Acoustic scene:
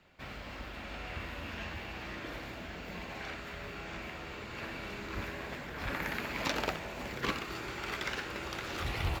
residential area